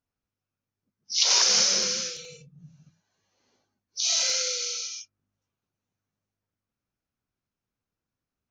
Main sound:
sniff